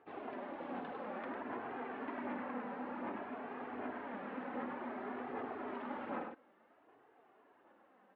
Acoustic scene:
subway